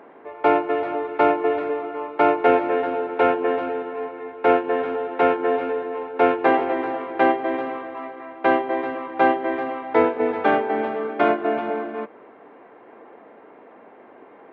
Piano loop 120
sampler, piano